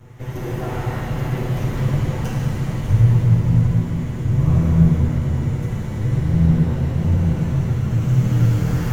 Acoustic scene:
residential area